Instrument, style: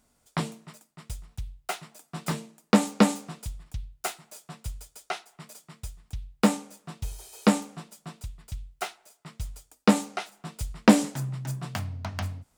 drum kit, latin